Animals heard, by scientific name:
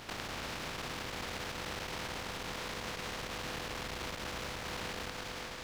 Ruspolia nitidula